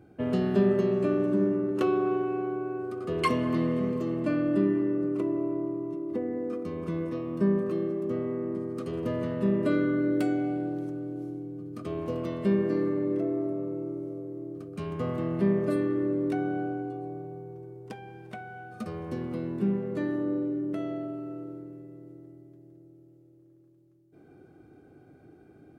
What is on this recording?
Guitar Arpeggios - Star splendor
For my fairytale "Melody and the enchanted voice" I invented this sound to describe the beginning of the night and the stars that light up. It was recorded in a studio in 2010. I was playing on my classical guitar.
acoustic, arpeggios, chord, ethereal, firmament, flageolets, guitar, night, shining, splendor, stars